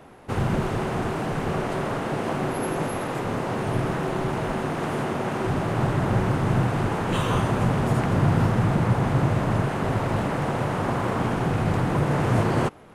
Mid-range field recording taken on Varick St. in Manhattan, New York, near the corner of King St.
The recording was made on a Saturday morning at about 6 AM and features flowing traffic with diverse cars, trucks and buses. Not many people are about at this hour, making for a nice, neutral backdrop for urban scenes.
Recording conducted with a Zoom H2, mics set to 90° dispersion.
ambience, ambient, bus, busy, car, cars, city, close-range, field-recording, morning, New-York, noise, noisy, NY, street, traffic, truck